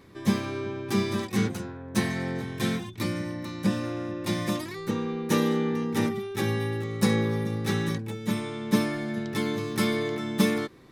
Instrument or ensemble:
acoustic guitar